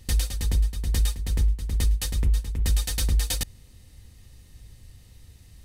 Thank you, enjoy
drums, beats, drum-loop